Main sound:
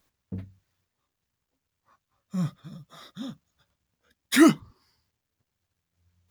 sneeze